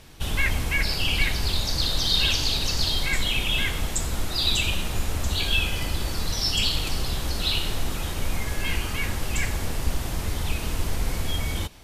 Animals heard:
Ovenbird, Red-eyed Vireo, White-breasted Nuthatch, Wood Thrush